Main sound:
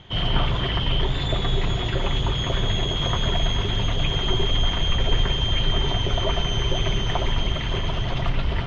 stream or river